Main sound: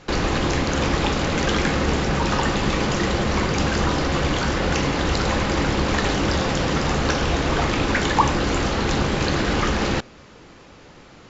pump